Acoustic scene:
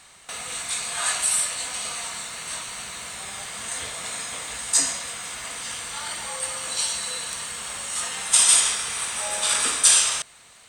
cafe